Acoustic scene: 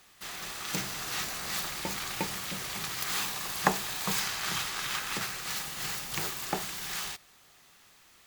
kitchen